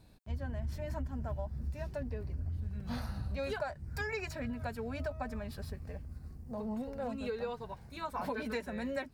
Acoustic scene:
car